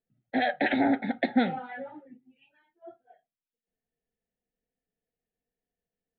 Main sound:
throat clearing